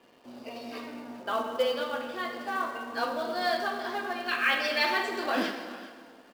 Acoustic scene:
cafe